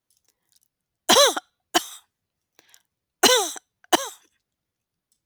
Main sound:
cough